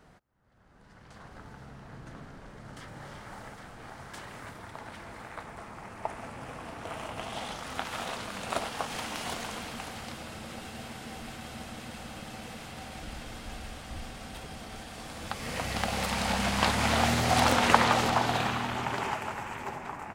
08 hn carupgravel2
Van pulls up on gravel, stops, drives off. Wet gravel.